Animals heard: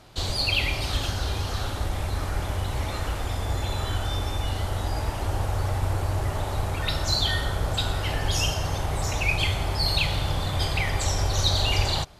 Black-capped Chickadee, Gray Catbird, Ovenbird, Song Sparrow